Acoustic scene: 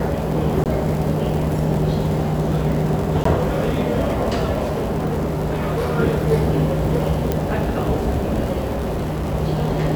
street